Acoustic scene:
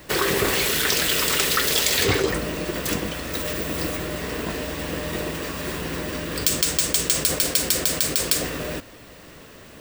kitchen